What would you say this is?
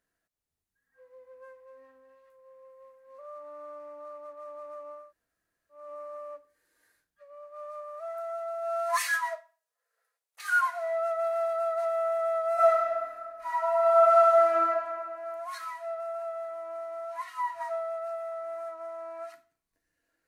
Kaval Play 09
Recording of an improvised play with Macedonian Kaval